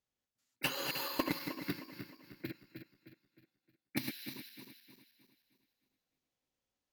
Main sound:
cough